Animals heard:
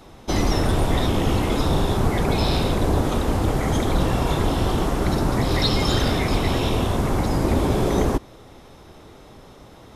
Red-bellied Woodpecker, Red-winged Blackbird